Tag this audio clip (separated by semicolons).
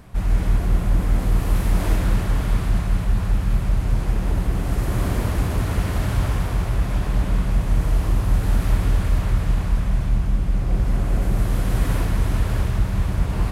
drone; field-recording; waves; wind; ocean